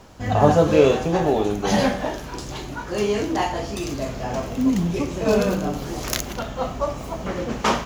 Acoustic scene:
crowded indoor